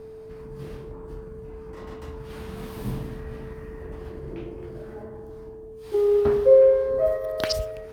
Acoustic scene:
elevator